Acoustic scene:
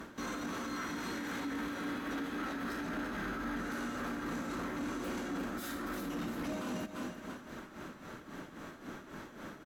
cafe